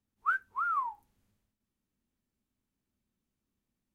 Wolf Whistle, Fast, A (H6 MS)
Raw audio of a fast wolf whistle. Recorded simultaneously with the Zoom H1, Zoom H4n Pro and Zoom H6 to compare quality.
An example of how you might credit is by putting this in the description/credits:
The sound was recorded using a "H6 (Mid-Side Capsule) Zoom recorder" on 17th November 2017.